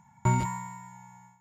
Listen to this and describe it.
PPG 006 Digital Mallet G#1
This sample is part of the "PPG
MULTISAMPLE 006 Digital Mallet" sample pack. It is a short bell sound
with some harsh digital distorion above it, especially at the higher
pitches. In the sample pack there are 16 samples evenly spread across 5
octaves (C1 till C6). The note in the sample name (C, E or G#) does not
indicate the pitch of the sound but the key on my keyboard. The sound
was created on the PPG VSTi. After that normalising and fades where applied within Cubase SX.
short, multisample